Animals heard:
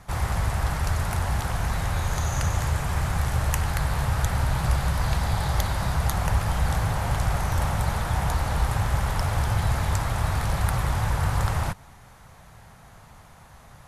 Blue-winged Warbler